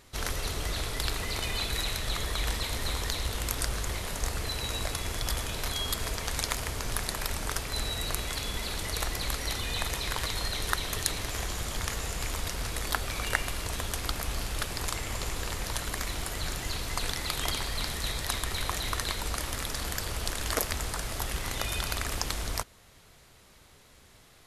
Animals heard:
Black-capped Chickadee, Northern Cardinal, Wood Thrush